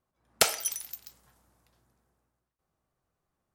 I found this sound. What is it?
bottle beer glass drop fall smash on floor or concrete